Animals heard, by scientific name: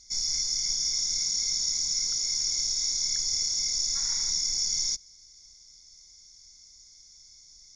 Boana albopunctata